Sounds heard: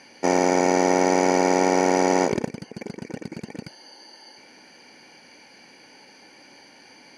drill, power tool, tools